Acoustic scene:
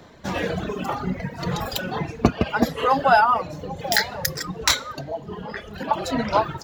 crowded indoor